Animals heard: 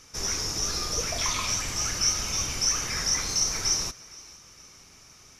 Horned Screamer, Russet-backed Oropendola, Undulated Tinamou